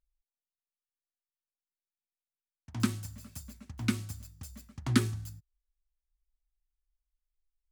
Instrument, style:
drum kit, neworleans